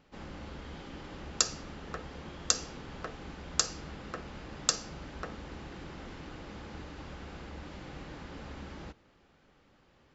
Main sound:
valve